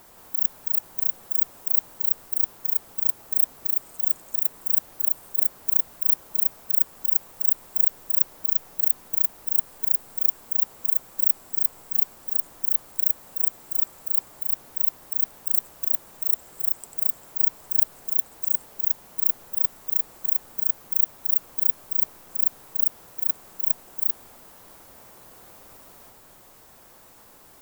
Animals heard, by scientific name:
Chorthippus jacobsi